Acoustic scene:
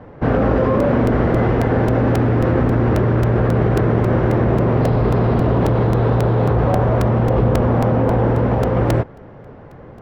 subway station